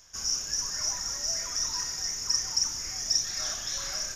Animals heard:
Black-tailed Trogon, Dusky-capped Greenlet, Plumbeous Pigeon, Thrush-like Wren, Wing-barred Piprites, unidentified bird